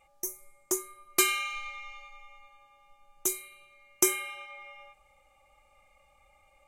the sound of me hitting the outside of an aluminium kitchen bowl with a metal fork. recorded with a SONY linear PCM recorder in a professional recording studio. recorder was placed on ground several inches away from bowl. bowl was held in air by my hand.